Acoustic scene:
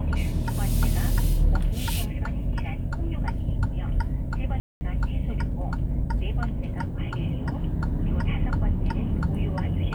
car